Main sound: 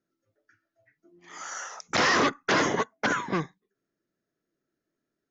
cough